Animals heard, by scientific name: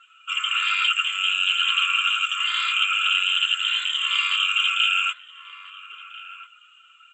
Dendropsophus nahdereri, Scinax perereca, Sphaenorhynchus surdus